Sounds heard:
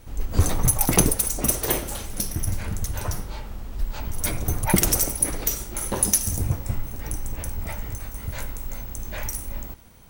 dog, domestic animals and pets, animal